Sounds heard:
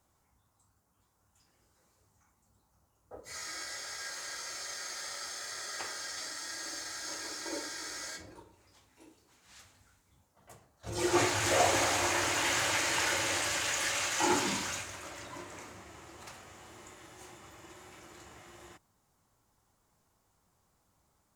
running water, toilet flushing